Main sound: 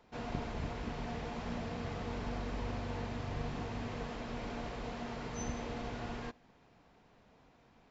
fan